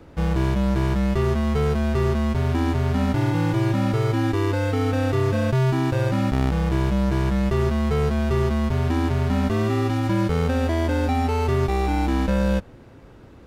Test Loop 02
short test loop
Thank you for the effort.